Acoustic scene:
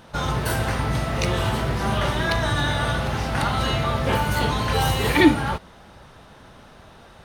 restaurant